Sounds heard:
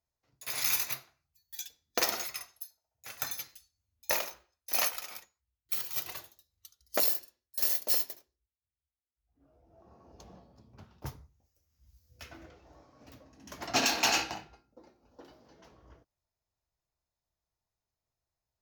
cutlery dishes, phone ringing, wardrobe drawer open close